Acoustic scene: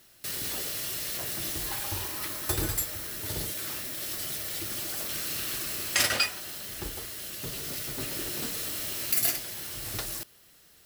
kitchen